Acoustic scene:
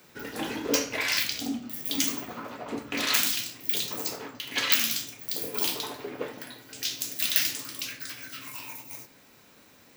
restroom